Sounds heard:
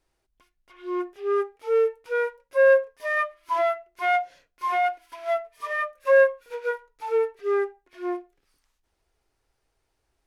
wind instrument and woodwind instrument, musical instrument, music